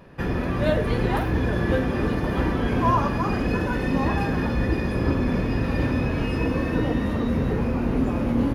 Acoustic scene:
subway station